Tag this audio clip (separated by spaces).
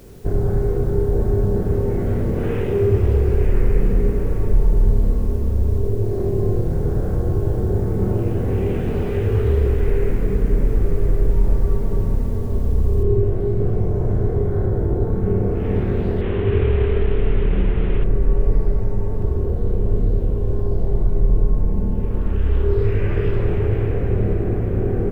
Eerie Atmosphere Ambient Scary Horror Drone Outer-Space Dark